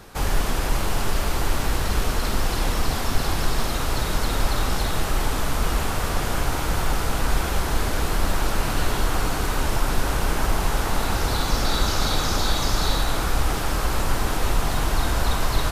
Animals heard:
Black-throated Green Warbler, Ovenbird